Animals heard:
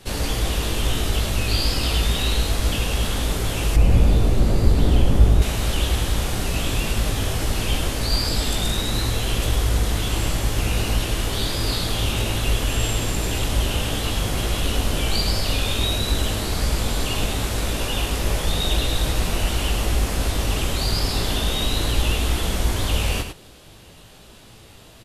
Eastern Wood-Pewee, Red-eyed Vireo